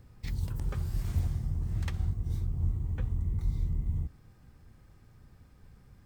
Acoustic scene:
car